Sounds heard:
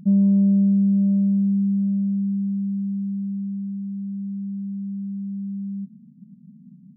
bass guitar, guitar, plucked string instrument, musical instrument, music